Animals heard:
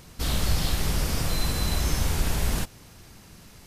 Black-throated Green Warbler, Ovenbird